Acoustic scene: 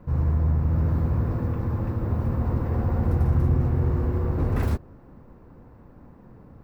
bus